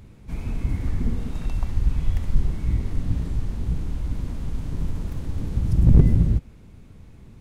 Took a walk with my dog Jess at Dawsholm Park in Glasgow. She is a Sprocker Spaniel puppy and at time of recording she was just over 1 year old. She loves an adventure and to rummage about in the bushes. Most of these recordings are of the parks ambience and wildlife with birds tweeting and the like but you will hear her rummaging about on occasions and zooming past the mic. We were also walking in the rain and during a thunderstorm so you will hear rain, hail and the lovely rumblings of thunder.
All recordings made with a Tascam DR-05 at various locations throughout the park